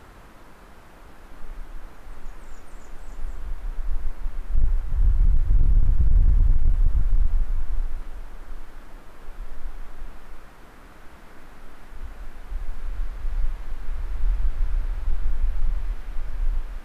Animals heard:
Blackburnian Warbler